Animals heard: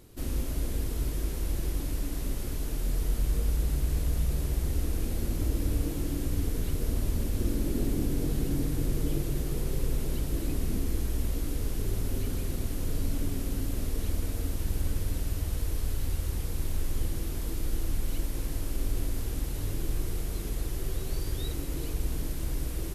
Hawaii Amakihi, House Finch